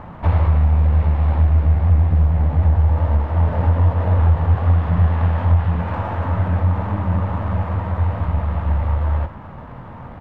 Singing sand dune
Recordist Diane Hope.
drone, Kelso-dunes, hydrophone, California, singing-sand-dune, booming-sand-dune, boom, musical-sand-dune